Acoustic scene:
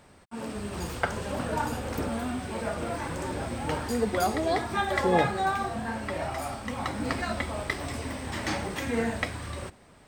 restaurant